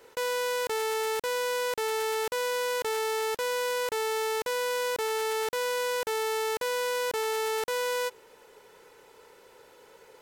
paget ludovic 2014 2015 pompiers fondu
It is a sound of 8.5 seconds containing 2 same tracks with differents effects.
The track :
Represents the firemen ring with two notes : la(440 Hz) si(493.9 Hz) ; each during 0.5s. I dupplicated them 7 times.
I dupplicated the track in order to make modifications :
First track : Sound at the left with a fade in along the sound.
Second track : Sound at the right with a fade out along the sound.
This sound is like a A fire truck that goes from left to right.